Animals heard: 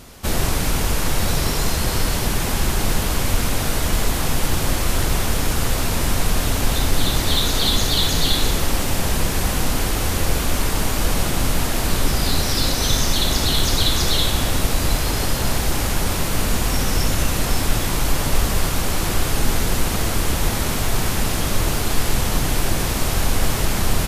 Black-throated Blue Warbler, Brown Creeper, Ovenbird, Yellow-rumped Warbler